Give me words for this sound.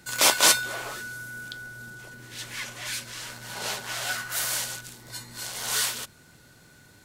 squeak pole
Some really 'awful' squeaky sounds made by rubbing foam around a metal pole.